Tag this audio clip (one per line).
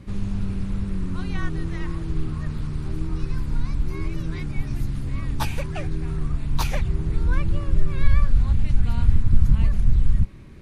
ambiance
ambience
atmosphere
beach
binaural
jet-ski
jetski
quite
stereo